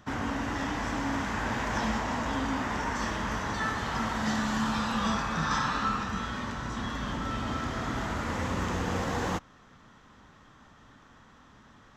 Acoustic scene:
street